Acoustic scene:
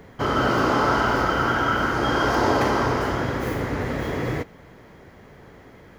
subway station